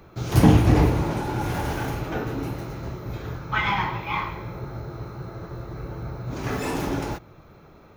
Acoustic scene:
elevator